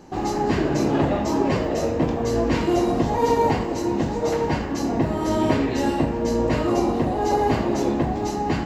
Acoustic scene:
cafe